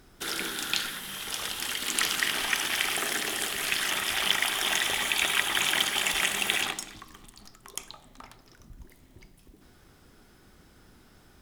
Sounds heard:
water tap and faucet, domestic sounds and home sounds